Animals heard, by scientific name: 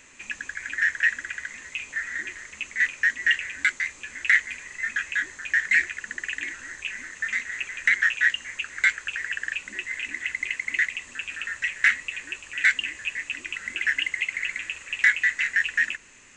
Boana bischoffi, Leptodactylus latrans, Sphaenorhynchus surdus